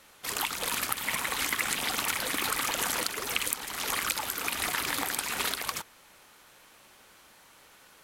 Recorded on a sunny day in southern Arizona hillside near Box Creek Cayon using a ZOOM 2
Water, rocks, creek, over, Running, Splash, babbling, Stream, brook